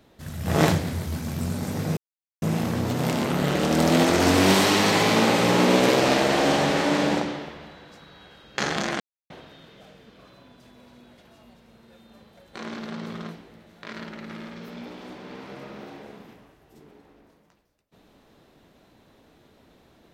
Start of the famous Mercedes W125 car on the Belgian Zolder Circuit during the Historic Grand Prix